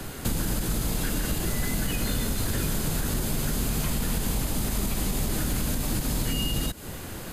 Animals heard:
Hermit Thrush, Red-winged Blackbird